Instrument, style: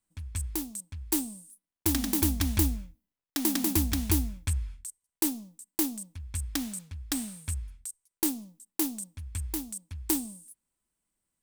drum kit, funk